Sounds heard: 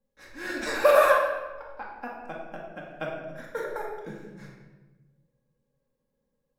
laughter, human voice